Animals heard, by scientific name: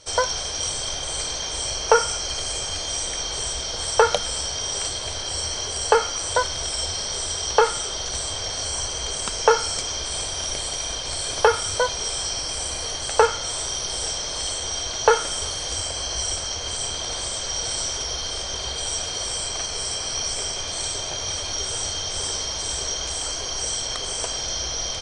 Boana faber